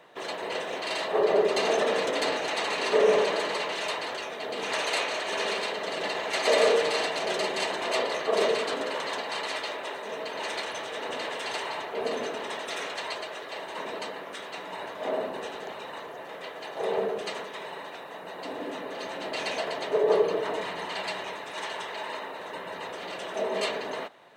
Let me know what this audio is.
GGB 0406 ChainLink SEW N
Contact mic recording of an upright guard-rail post with attached chain link fence on the Golden Gate Bridge in San Francisco, CA, USA near the southeast pedestrian approach, next to the last concrete pylon. Recorded August 20, 2020 using a Tascam DR-100 Mk3 recorder with Schertler DYN-E-SET wired mic attached to the cable with putty. Normalized after session.
chain-link, contact-mic, contact-microphone, DR-100-Mk3, DYN-E-SET, metal, Schertler, Tascam, wikiGong